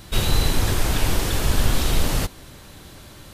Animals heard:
Eastern Wood pewee, Red-eyed Vireo